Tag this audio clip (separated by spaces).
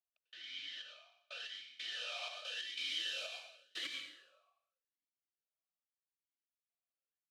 metal cymbal fx echo reverse